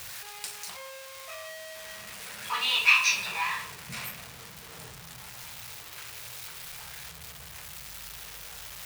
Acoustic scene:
elevator